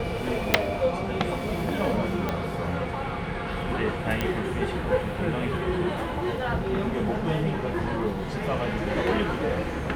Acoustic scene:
subway